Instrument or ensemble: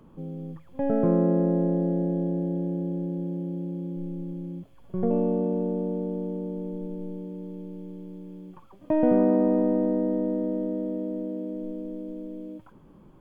electric guitar